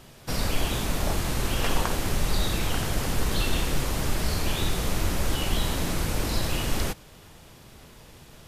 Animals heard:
Red-eyed Vireo